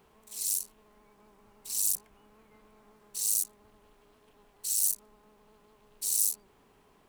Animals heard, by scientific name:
Chorthippus brunneus